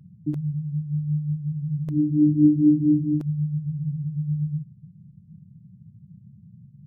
Miscellaneous electronic whirring.
Generated and Edited in Audacity
electromechanics, sci-fi, background-noise, computer, electronics, robotics, electronic, beep, artificial, machine, whirring, synthesizer, beeps, fx, digital, ambience, robot, ambiance, effect